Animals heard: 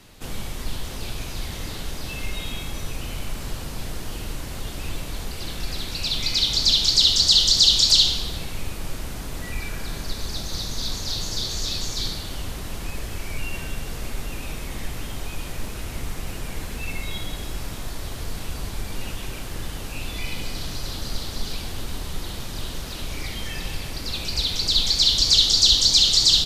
Ovenbird, Rose-breasted Grosbeak, Wood Thrush